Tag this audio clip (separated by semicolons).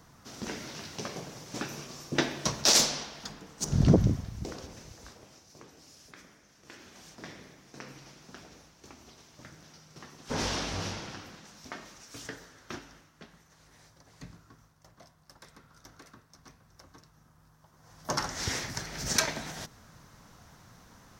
doors; Footsteps; keypad; atmosphere